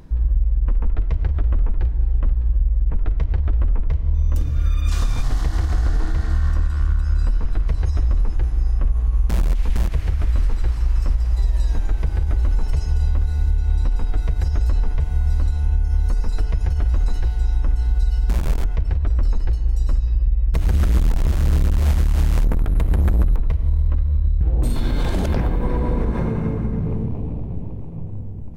olabunny2Xcenourabigode
space, future, sounds, wave, star, SUN, radio